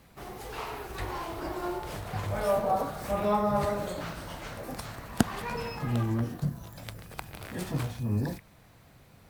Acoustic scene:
elevator